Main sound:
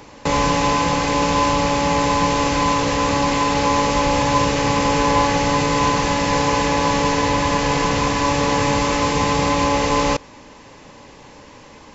fan